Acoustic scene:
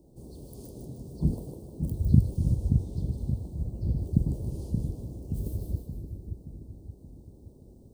park